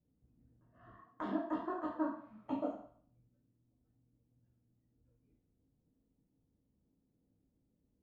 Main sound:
cough